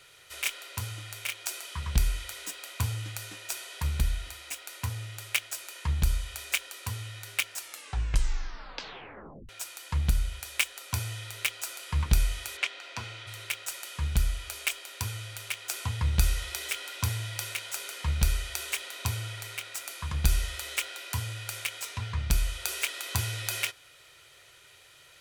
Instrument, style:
drum kit, latin